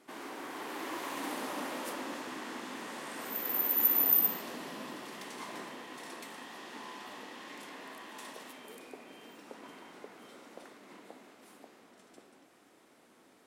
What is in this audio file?
Brazilain Street
It's 4:30 PM and the traffic is increasing as time goes by. Jardim Botanico Street. Thats my neighbourhood.